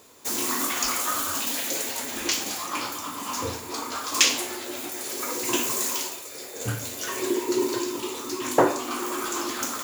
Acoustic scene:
restroom